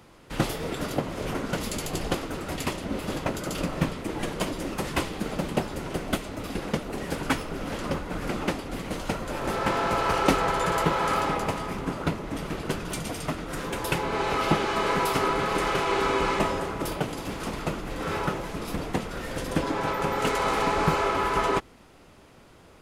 NH&IRR New Hope PA
The New Hope & Ivyland Railroad is located in New Hope, Pennsylvania, USA. Basically, it's a tourist railroad that gives visitors the experience of riding in an old fashioned train. You take a short trip out (too short in my opinion) and a short trip back to the station. Since I wanted clean sound, my wife decided to surprise me by paying for the private seats on the very back (outside) of the train. Think of old pictures of presidents waving from the rear of a moving train...that place!
So, with ZoomH4N Pro in hand, I recorded the ENTIRE trip from station to station. There's lots of good, old fashioned, clickity-clackity track in this one. A rarity these days as most tracks are now put down with out breaks for miles at a time.
Christopher
train, ambient, general-noise, tone, tailroad, surroundings, environment, sound, train-tracks, background-sound, atmos, background, atmospheric, atmo, ambience, general-sounds, experience, soundscape, field-recording, train-whistle, atmosphere, sound-scape, train-crossing, ambiance